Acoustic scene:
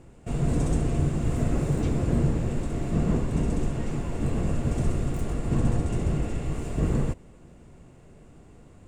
subway